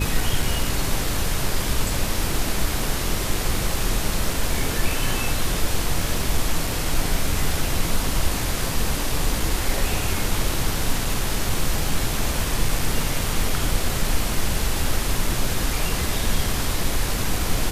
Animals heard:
Swainson's Thrush